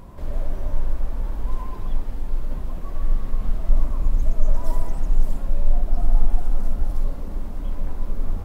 outdoors generic ambient
ambient, generic, outdoors